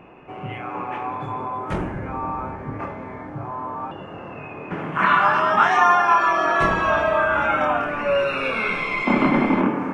Recording of traditional play in Tokyo-Edo Museum, with ECM MS907 and MD MZN-710